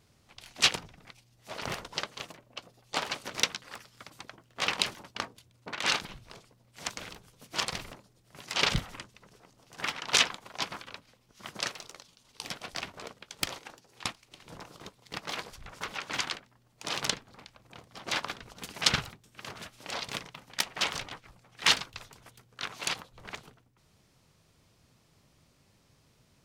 paper sheets handling flapping grab pick up
handling, paper, sheets